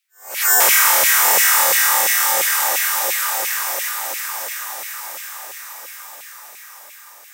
loud and abrasive crashing sound